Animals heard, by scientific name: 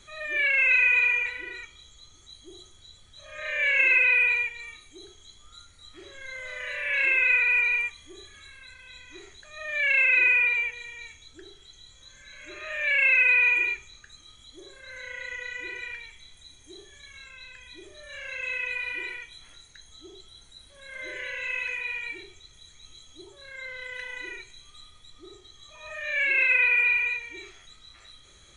Adenomera diptyx, Leptodactylus labyrinthicus, Leptodactylus podicipinus, Physalaemus albonotatus